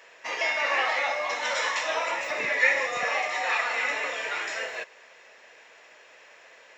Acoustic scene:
crowded indoor